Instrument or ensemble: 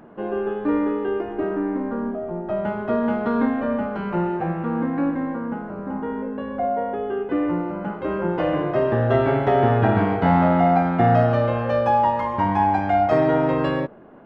solo piano